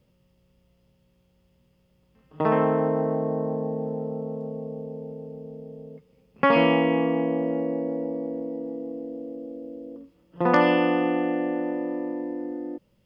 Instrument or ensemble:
electric guitar